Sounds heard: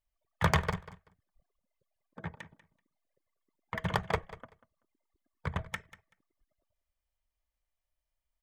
telephone, alarm